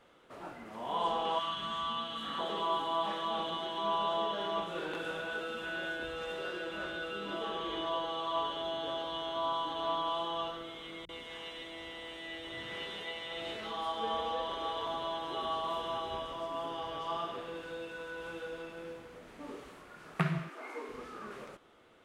Chion-in Temple, Kyoto
Religious services at the ancient Chion-in temple of Jodo-shu (Pure Land Sect) Buddhism, Kyoto, Japan